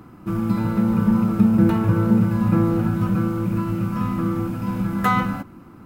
Tremolo pattern in key of E on nylon string guitar (Yamaha C-40).
classical, fingerstyle, nylon